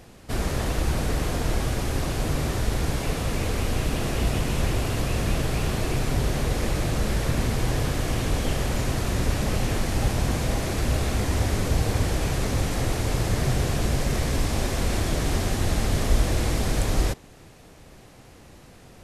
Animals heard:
Great Crested Flycatcher